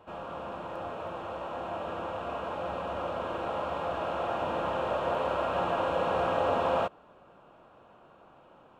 Dissonant Choir Rise 002
Dissonant Choir Rise Sound Effect. Created by layering different choir samples and adding both extensive delay and reverb effects.